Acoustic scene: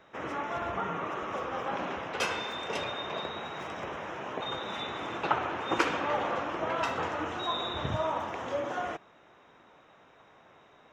subway station